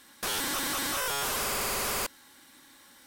Raw Data 31
Various computer programs, images and dll/exe files opened as Raw Data in Audacity.
annoying, audacity, computer, data, electronic, glitch, noise, processed, raw, raw-data, sound-experiment, static